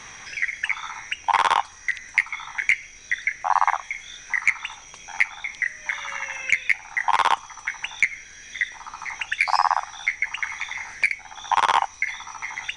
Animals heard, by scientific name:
Dendropsophus minutus, Leptodactylus podicipinus, Phyllomedusa sauvagii, Physalaemus albonotatus, Pithecopus azureus